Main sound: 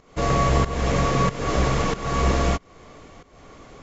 fan